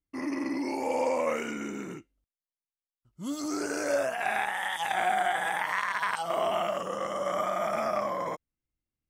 Misc Zombie
creepy, ghost, horror, monster, scary, spooky, undead, yelling, zombie